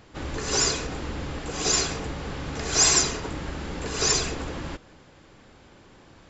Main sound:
slide rail